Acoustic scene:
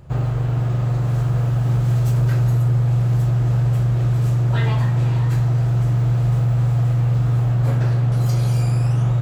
elevator